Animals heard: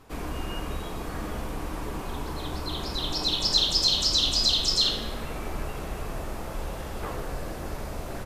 Hermit Thrush, Ovenbird